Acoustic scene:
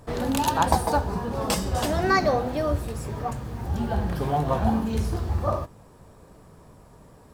restaurant